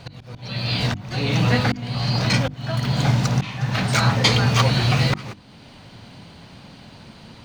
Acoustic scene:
restaurant